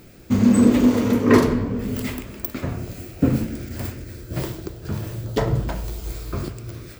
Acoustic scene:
elevator